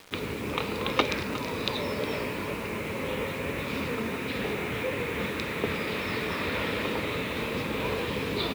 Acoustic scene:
residential area